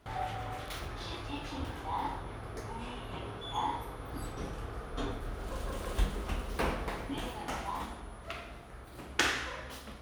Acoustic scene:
elevator